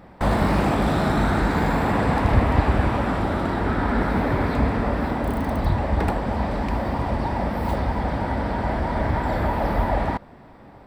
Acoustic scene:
residential area